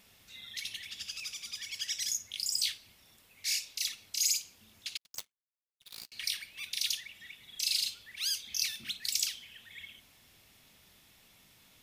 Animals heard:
White-browed Sparrow-Weaver